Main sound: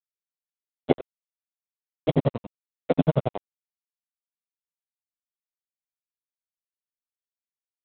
throat clearing